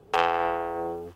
Jew's harp single hit
folk, folklore, jews-harp, lips, mouth-harp, tongue, vargan